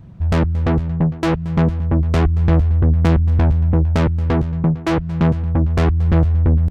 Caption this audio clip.
moving bass recorded from freeware synth automat